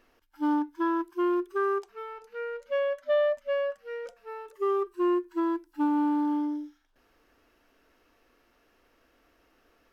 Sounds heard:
wind instrument and woodwind instrument, musical instrument, music